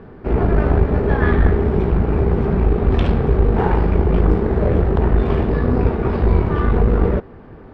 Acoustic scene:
residential area